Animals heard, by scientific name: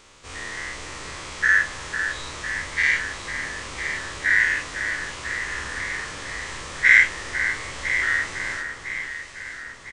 Boana bischoffi